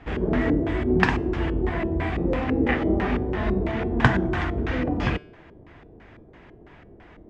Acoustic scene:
restaurant